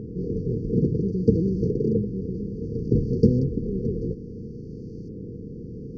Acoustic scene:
car